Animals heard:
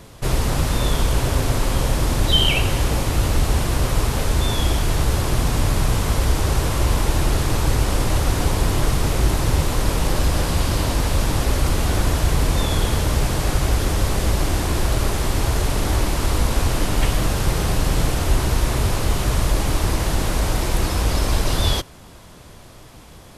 Blue Jay, Northern Waterthrush, Yellow-throated Vireo